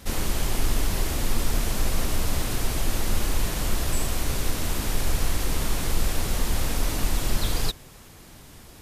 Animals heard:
Ovenbird